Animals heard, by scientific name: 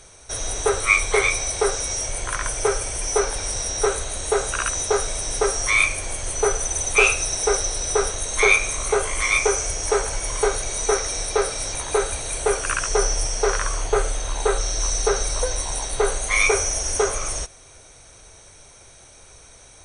Boana albomarginata, Boana faber, Phyllomedusa distincta